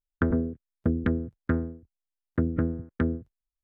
BAS rope 149bpm
Playing a tight rope.
bass, loop, rope